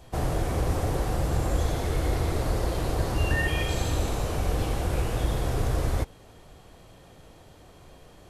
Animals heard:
Wood Thrush